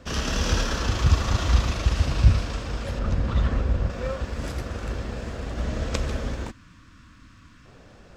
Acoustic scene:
residential area